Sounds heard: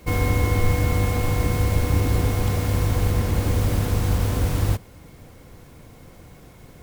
clock, mechanisms